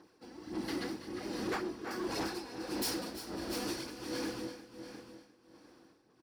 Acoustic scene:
cafe